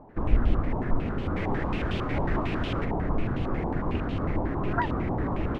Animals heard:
Canada Goose